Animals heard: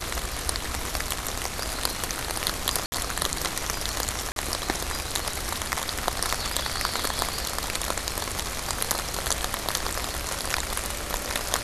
American Goldfinch, Common Yellowthroat